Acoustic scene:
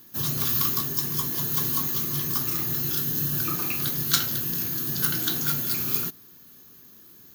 restroom